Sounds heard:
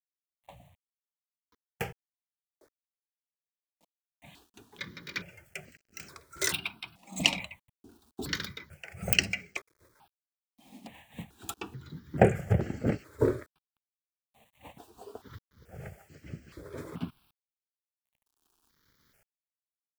footsteps, light switch